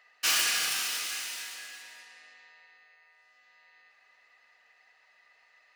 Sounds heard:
cymbal, percussion, musical instrument, music